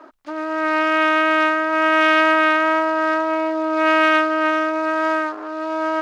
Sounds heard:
trumpet, brass instrument, musical instrument, music